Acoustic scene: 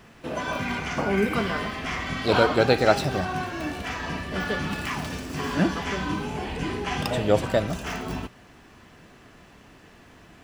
restaurant